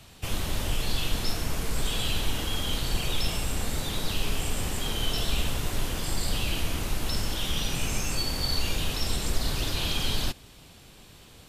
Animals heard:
Black-throated Green Warbler, Blue Jay, Ovenbird, Red-eyed Vireo, Unknown